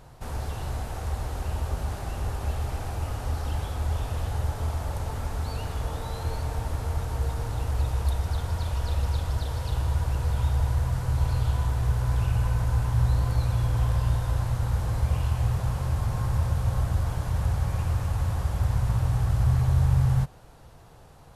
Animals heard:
Eastern Wood-Pewee, Ovenbird